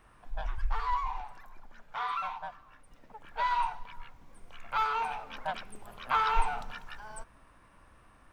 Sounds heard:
fowl, livestock and farm animals and working animals, animal